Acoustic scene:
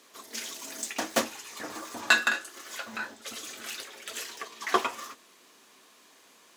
kitchen